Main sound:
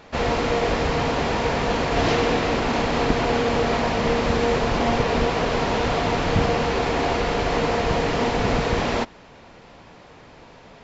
fan